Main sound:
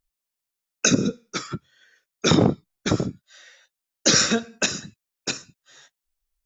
cough